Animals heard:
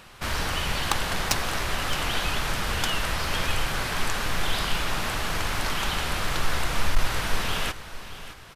Red-eyed Vireo, Scarlet Tanager